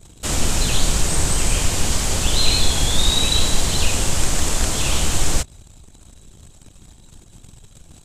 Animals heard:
Black-capped Chickadee, Eastern Wood pewee, Red-eyed Vireo